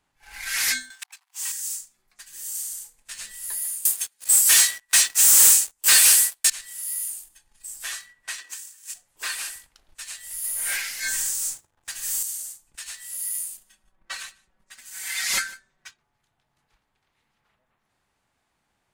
A Awesome Sword Fight
Battle, Fight, Sword